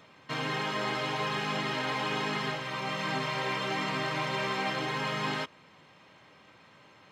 strings chords 109 bpm
4 chords I made in Cubase using the Turtle Beach Pinnacle sound card many years ago.
109, 109bpm, beach, bpm, loop, looped, pinnacle, string, strings, synth, synthetic, turtle